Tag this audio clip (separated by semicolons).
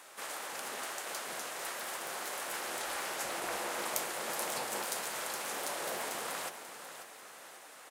lightning; hail; rain; storm; ice; thunderstorm; thunder